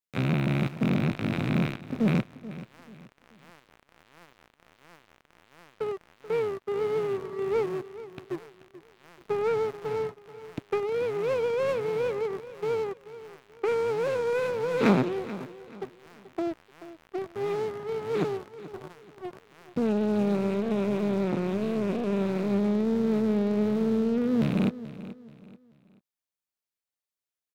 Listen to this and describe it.
Your body is investigated by the unknown while you are sleeping
sleep, unknown, body